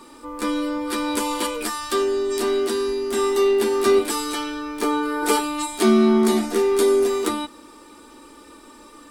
Appalachian Dulcimer Jam
My dad playing on his Appalachian dulcimer, with a warm sound. I'm pretty sure the melody is a Hindu chant. Recorded with a Tascam DR-40.
Appalachian-Dulcimer, folk-music, music